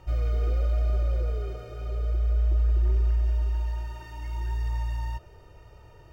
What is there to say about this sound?
forest ufo synthesizer - Wald 2
forest, synthesizer, ufo